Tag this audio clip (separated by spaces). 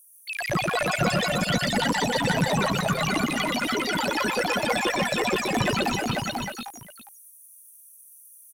AI Artificial Artificial-Intelligence Computer-Tech Dehumanization Droid Film Filmmaker Foley Frontier Hal-2001-Odyssey Hi-Tech Low-Tech New-World-Order Power-Rangers R2D2 Robot Science-Fiction Star-Trek Star-Wars Tech Technology calculate computer space